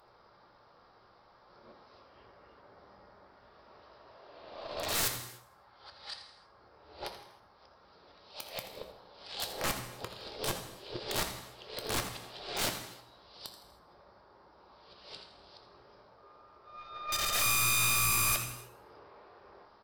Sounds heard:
bell ringing, door open close, footsteps